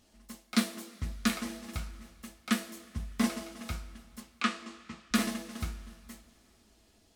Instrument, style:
drum kit, neworleans